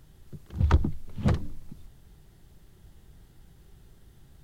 Changing gear without engine running from inside the car.